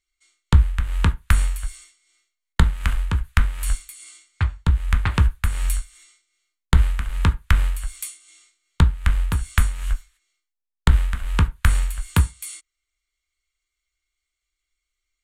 reverb short house beat 116bpm with-07
reverb short house beat 116bpm
dance, techno, electro, 116bpm, electronic, house, rave, club, trance, loop, beat